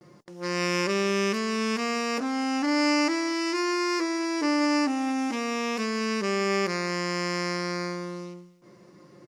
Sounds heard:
wind instrument and woodwind instrument, musical instrument, music